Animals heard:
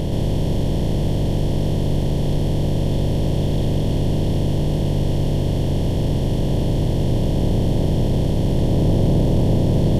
Orange-fronted Parakeet